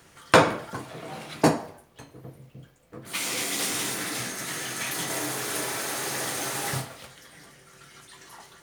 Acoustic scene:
kitchen